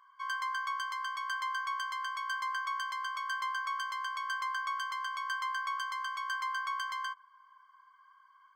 Horror style string sound
horror, string